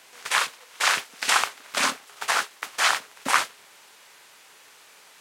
Footsteps Dirt Road 1
Footsteps in dirt.